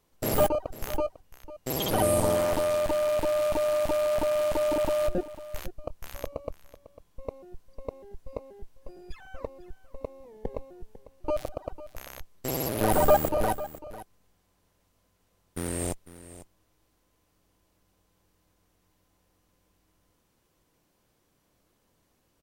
Sound of raw data from a random file, processed with an old DAW. Edited with Audacity (converted to stereo).
binary, bleep, code, computer, data, digital, dos, electronic, emi, file, loading, noise, pc